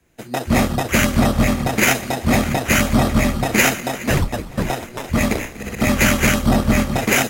Crushed XHuman136
Another one of my Human Drum Kits at 136 BPM. Dope.
Beat, BPM, vocal, crushed, voice, bit, 8-bit, Human